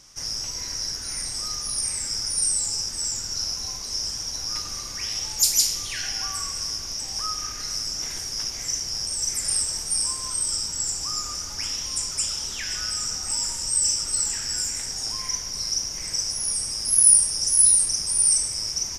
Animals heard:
Gray Antbird, Screaming Piha, Thrush-like Wren, unidentified bird